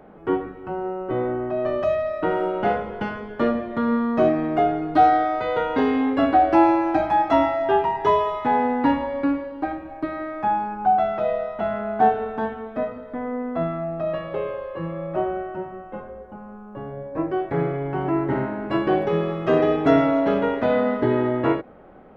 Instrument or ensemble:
solo piano